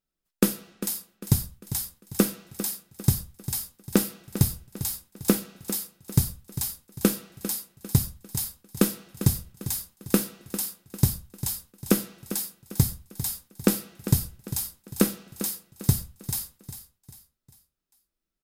A drum pattern in 11/8 time. Decided to make an entire pack up.